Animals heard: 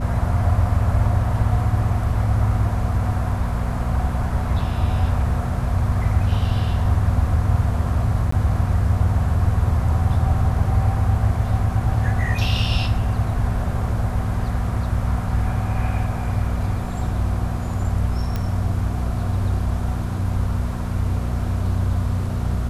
Red-winged Blackbird